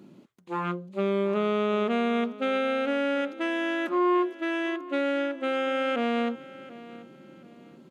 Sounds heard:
wind instrument and woodwind instrument, musical instrument, music